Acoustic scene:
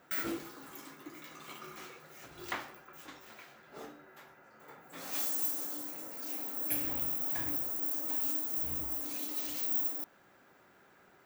restroom